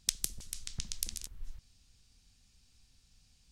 dice roll02
Dice rolled on stone floor. Recording hardware: LG laptop running Audacity software + Edirol FA66 Firewire interface